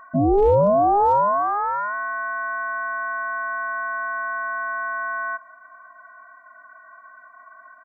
FM sine sweep upwards.